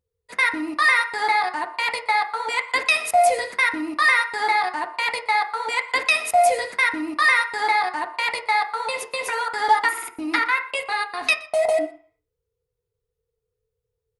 Dubstep vocal chops, eight-bar loop at 150 beats per minute.
150-bpm, 8-bars, vocal, vocals, chop, dubstep, singing, slice